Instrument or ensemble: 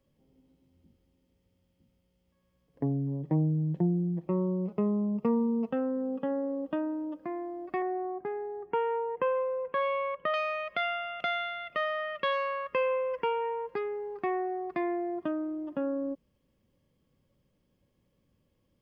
electric guitar